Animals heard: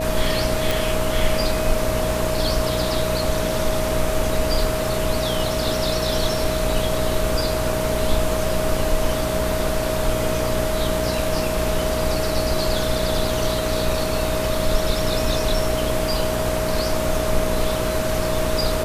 Dusky Flycatcher, Red-breasted Nuthatch, Steller's Jay, Yellow-rumped Warbler